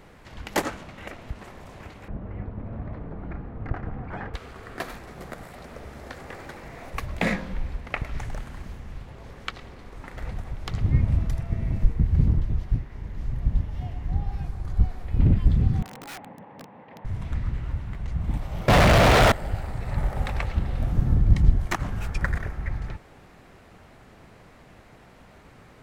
Paseo por la calle
This is part of a series of workshops done in collaboration with Casa Asia, that attempt to explore how immigrant communities in Barcelona would represent themselves through sound. Participants are provided with recorders that they can take with themselves and use daily, during a period of time.
In the workshop we reflect collectively on the relation between the recorded sounds, and their cultural significance for the participants. Attempting to not depart from any preconceived idea of the participant's cultural identity.
Sound recorded by Jasper Villena.
"En esta grabación se pueden escuchar vehÌculos, skaters etc... Estoy al lado de las 3 chimeneas, estoy de paseo en la Avinguda Parallel, donde veo edificios, restaurantes, un parque, esta grabaciÛn me inspiró mi madre por la tarde. Grabé esta grabación por que, a veces, la gente va de paseo por la tarde y ami me gusta salir por la calle y estar con mis amigos."
3chimeneas, salir, culo, veh, skaters, parque, filipino-community, gente, casa-asia, parallel, paseo, elsodelescultures, inspirar, madre, restaurantes, edificios, amigos, calle, intercultural, tarde